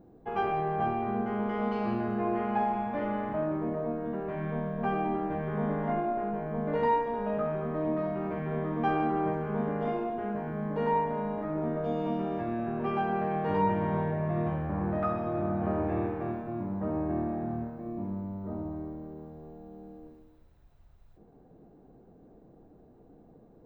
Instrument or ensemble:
solo piano